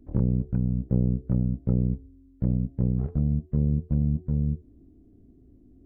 Dark loops 053 bass dry version 2 80 bpm
80, 80bpm, bass, bpm, dark, loop, loops, piano